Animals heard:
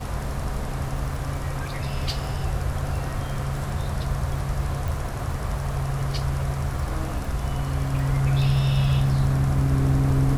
Red-winged Blackbird